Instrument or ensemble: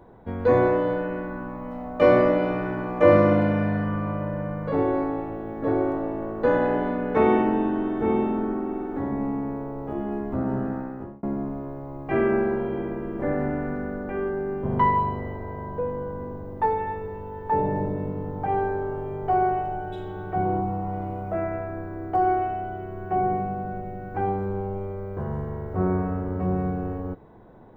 solo piano